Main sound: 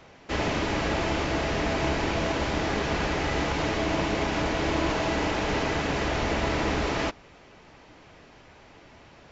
fan